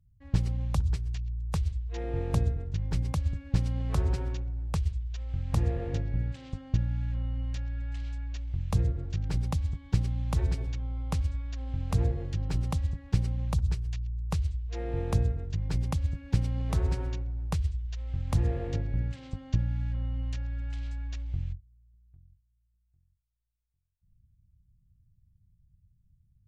I composed this in Garage Band for a NYC theater productiion.